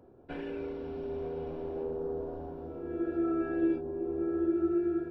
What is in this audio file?
use electric guitar as a sound effect ... reverb and slow down..it is the remix of Dark02...
mix by Soundtrack pro